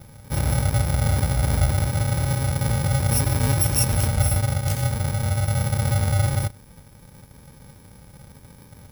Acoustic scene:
car